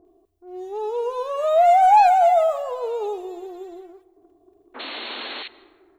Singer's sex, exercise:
female, scales